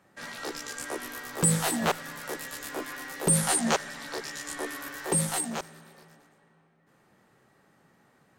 muvibeat4 130BPM
made with vst instruments